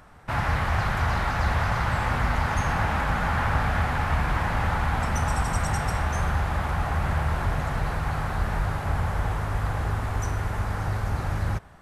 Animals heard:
Downy Woodpecker, Ovenbird